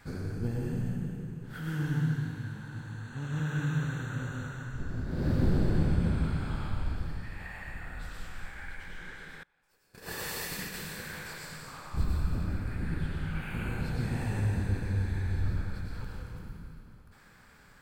Ghost Whispers 1
Here's a creepy little whisper track I made in Adobe Premiere just messing around with the delay setting. I can see some uses for it, but none for me at the time, so I decided I'd put it up here!
Enjoy!